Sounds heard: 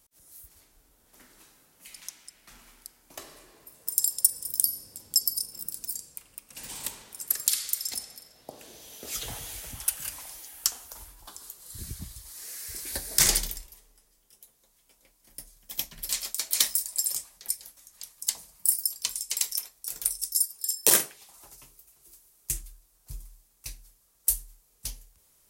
door open close, footsteps, keychain